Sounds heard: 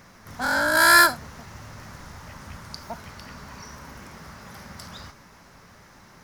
bird, fowl, wild animals, animal, livestock and farm animals and working animals